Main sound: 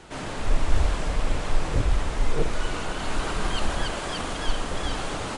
waves